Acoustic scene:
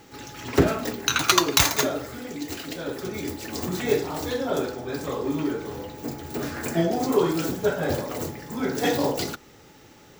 kitchen